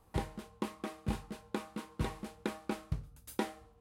Acoustic drumloop recorded at 130bpm with the h4n handy recorder as overhead and a homemade kick mic.
drumloop, acoustic, drums, h4n, loop